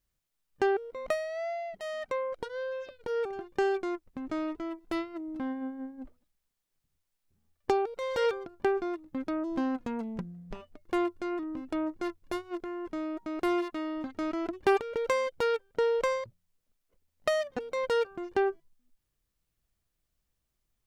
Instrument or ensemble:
acoustic guitar